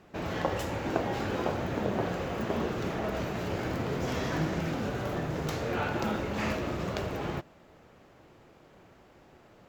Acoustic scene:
crowded indoor